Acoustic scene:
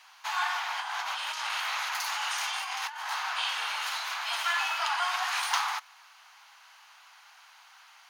subway station